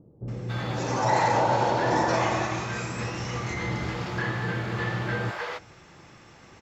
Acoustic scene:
elevator